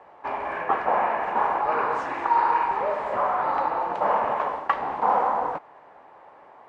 zoo accidentalwalking
Walking through the Miami Metro Zoo with Olympus DS-40 amd Sony ECMDS70P. Recorder runs in my pocket as we make our way back to the exit.
zoo, field-recording, animals